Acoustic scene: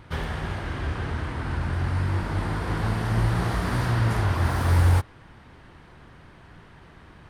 street